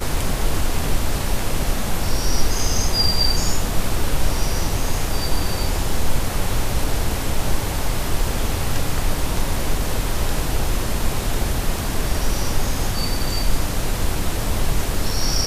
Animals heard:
Black-throated Green Warbler